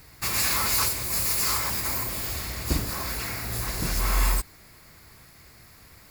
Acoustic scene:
street